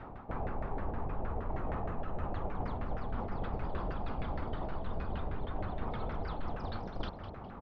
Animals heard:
American Robin, Black-and-white Warbler, Ovenbird